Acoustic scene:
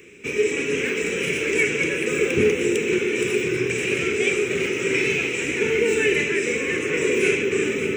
cafe